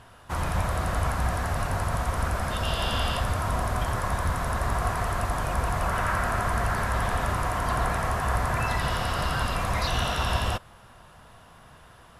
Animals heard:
Red-winged Blackbird